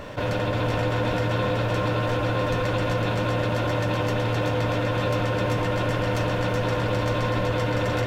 Small construction fan (LOOP) 20130424
A small (noisy) construction fan placed in my basement recorded with a Zoom H2. The recording is cut so you are able to loop it.